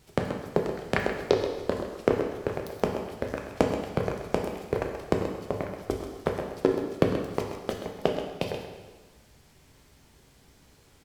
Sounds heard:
run